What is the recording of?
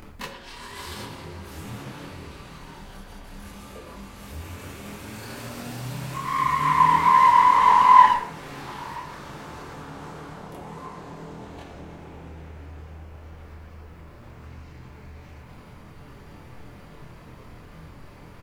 Ford Mustan pulling away on asphalt, tyres screeching // Ford Mustang, lähtö asfaltilla, renkaat ulvovat
Starting motor, pulling away on asphalt tyres screeching, some driving, fade out.
Recorded outside of a car.
Käynnistys autossa, lähtö renkaat ulvoen asfaltilla, ajoa mukana vähän matkaa, häivytys. Nauhoitettu auton ulkopuolelta.
Paikka/Place: Suomi / Finland / Nummela.
Aika/Date: 1990.